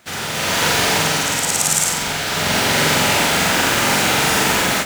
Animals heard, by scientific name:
Chrysochraon dispar